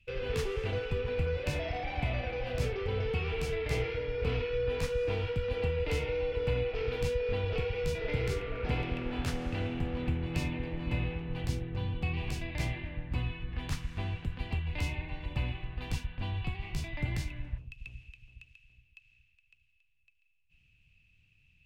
This is simple live improvisation with help Abletone live, where I played on my electric guitar. Recorded some guitars, bass, and drums loops for accompaniment, and use distortion electric guitar for a solo-lead party.
Look like some types of funk or electric dynamic music, I don`t know how is the right name of this genre. It will suit like a soundtrack for your different needs or background music for your podcasts. Enjoy:)